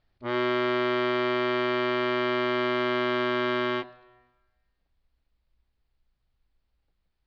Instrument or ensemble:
accordion